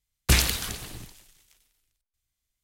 Squish impact
Some fruit being used to layer a squish sound